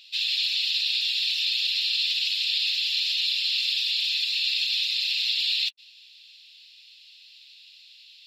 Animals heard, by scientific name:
Henicopsaltria eydouxii